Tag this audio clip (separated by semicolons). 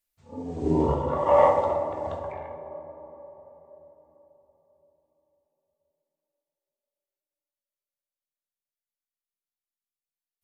beasts; creature; creatures; growl; growls; monster; noise; noises; processed; scary